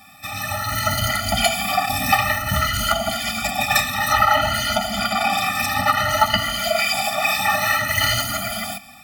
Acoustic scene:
kitchen